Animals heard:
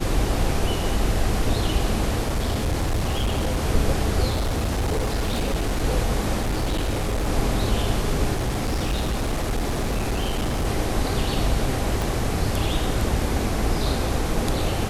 Red-eyed Vireo